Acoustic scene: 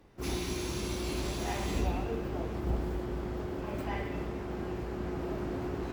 subway